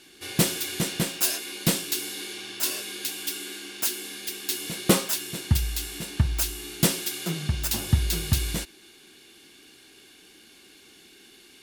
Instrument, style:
drum kit, jazz